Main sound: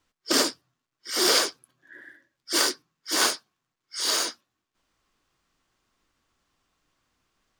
sniff